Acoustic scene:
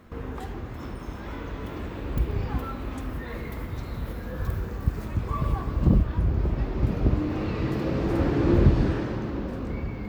residential area